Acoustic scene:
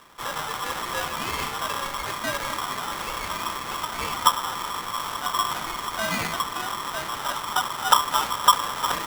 park